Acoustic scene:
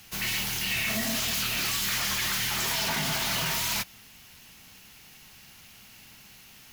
restroom